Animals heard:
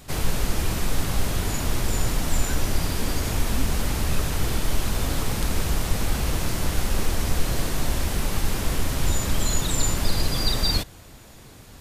Black-throated Green Warbler, Golden-crowned Kinglet, Winter Wren